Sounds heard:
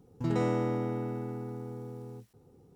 acoustic guitar, strum, guitar, plucked string instrument, musical instrument, music